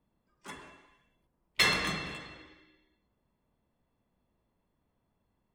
This is the sound generated by a leg extension machine once someone starts, and when someone is done using it.